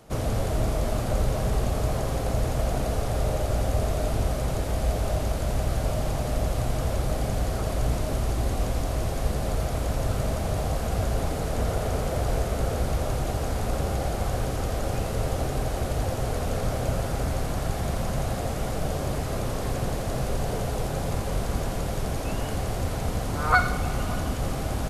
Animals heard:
Canada Goose